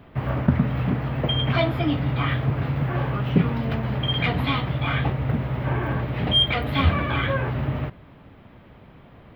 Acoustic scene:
bus